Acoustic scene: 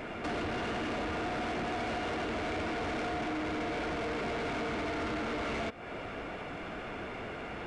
subway